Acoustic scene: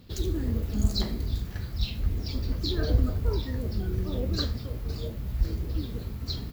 park